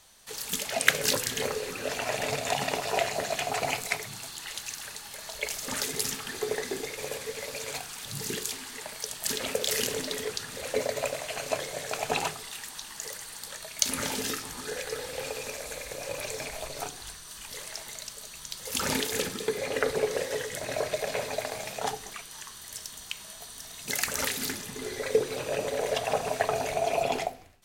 Washing Face in Bathroom Sink Stereo
This is the sound of pre bed-time facewashing. The water was aimed down the plug-hole and you can hear this when the person moves their hands out of the stream. This is a stereo recording.
washing-face, field-recording, bathroom-sink, water